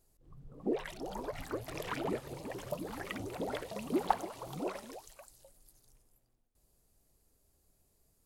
Bubbling, Large, A
Raw audio of large bubbles created by blowing air out of my mouth while underwater in a swimming pool. The recorder was about 15cm away from the bubbles.
An example of how you might credit is by putting this in the description/credits:
The sound was recorded using a "H1 Zoom recorder" on 1st August 2017.